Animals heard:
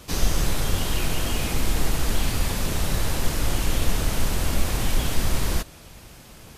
Black-throated Blue Warbler, Red-eyed Vireo, Veery